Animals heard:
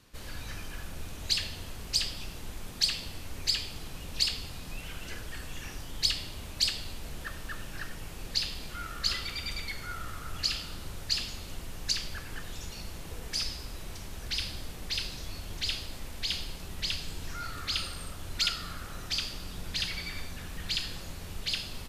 American Crow, American Robin